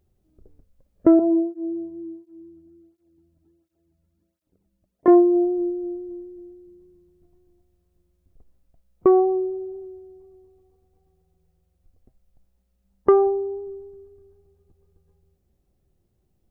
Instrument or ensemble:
electric guitar